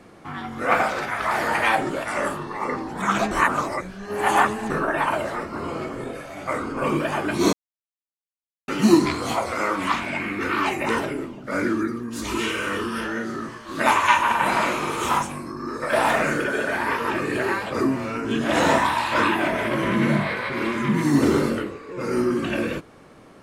Zombie Group 3B
Multiple people pretending to be zombies, uneffected.
zombie, snarl, voice, horror, monster, group, solo, roar, dead-season, undead, ensemble